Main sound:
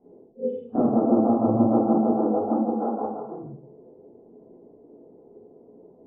laughter